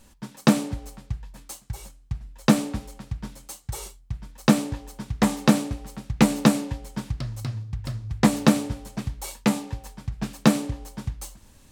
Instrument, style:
drum kit, latin